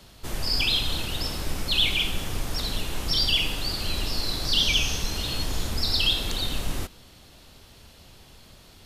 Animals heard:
Black-throated Blue Warbler, Black-throated Green Warbler, Red-eyed Vireo